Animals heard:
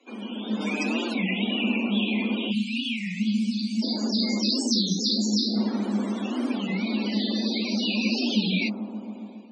Ovenbird, Rose-breasted Grosbeak